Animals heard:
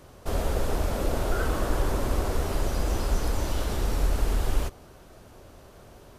Nashville Warbler, Wild Turkey